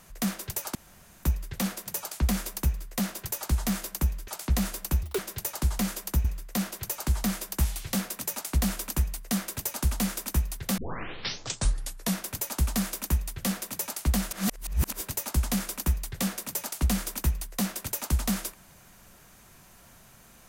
Spyre Break 25
Punchy off-beat break. Made in Bitwig studio.
174bpm, 25, break, dnb, drum, electronic, punchy, sequenced